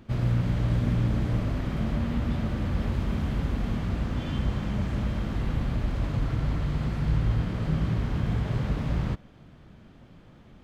Big Ben at 6
London's Big Ben at six o'clock recorded from Parliament Square. Lots of traffic around, so the bell is not really sticking out. Recorded with Zoom H4 on-board mikes